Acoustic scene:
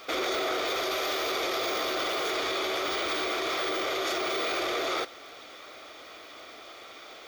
bus